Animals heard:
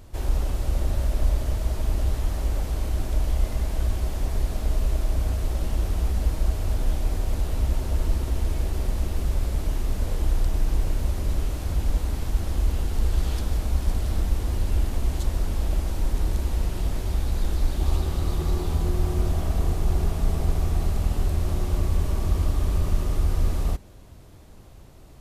Ovenbird